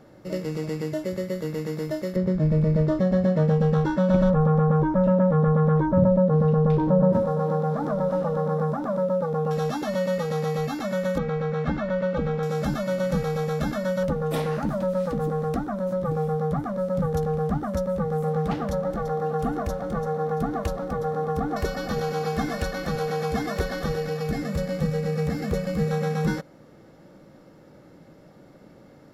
Testing Dato DUO
Testing the electronic music instrument Dato DUO in the Musikinstrumenten Museum (Berlin). Recorded on July 17, 2018, with a Zoom H1 Handy Recorder.
electronic, improvisation, techno, dato-duo